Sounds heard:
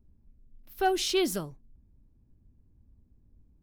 female speech and woman speaking, speech, human voice